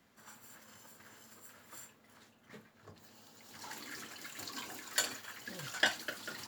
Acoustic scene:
kitchen